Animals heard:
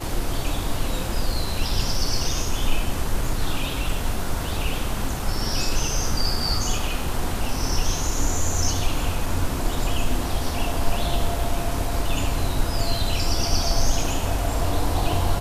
Black-throated Blue Warbler, Black-throated Green Warbler, Northern Parula, Red-eyed Vireo